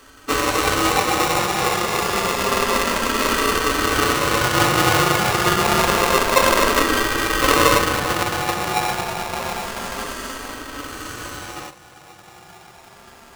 Llegada y partida de tren subterráneo
Underground train arrival and departure from station.
train, arrival, underground, departure, station